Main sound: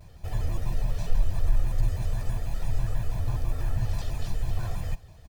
mosquito